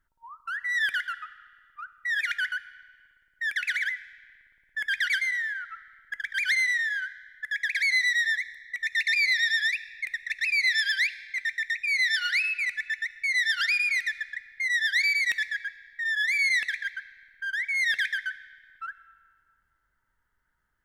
I made this sound in a freeware synthesizer (called fauna), and applied a little reverb.
alien, animal, animals, creature, critter, dolphin, dolphins, sea, space, synth, synthesized